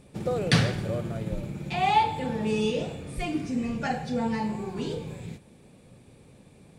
fairytale dalang
An unusual sound - a female dalang (puppeteer/director) performing part of the ramayana shaddow puppet epic near Tembi, Cental Java. Recorded using H4 Zoom internal mic.
ramayana, puppet, indonesia, wayang-kulit, dalang